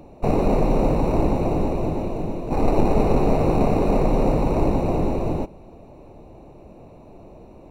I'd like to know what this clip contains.
OTHER dark nosie
Dark synth electronic ambient